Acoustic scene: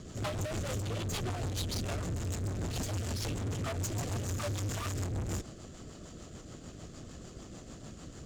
car